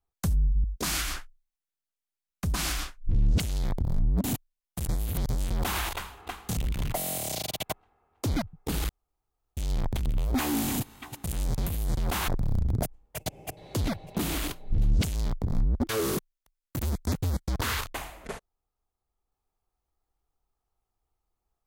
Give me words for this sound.
GlitchDub1 140bpm
a little piece i composed while experimenting with some concepts.
the idea came from using only 2 samples in the whole piece. so everything you hear is made with the two samples (kick and snare, both built from scratch) you hear in the beginning.
The piece gets progressively more intense and processed, so its pretty easy to sample the basic drums and some other effective stuff.